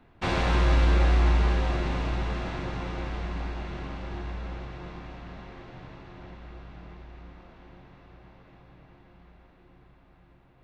A deep slow building ominous synth sound originally created as an intro. Part of my Atmospheres and Soundscapes 2 pack which consists of sounds designed for use in music projects or as backgrounds intros and soundscapes for film and games.
ambience, atmosphere, crescendo, dark, electro, electronic, intro, music, processed, synth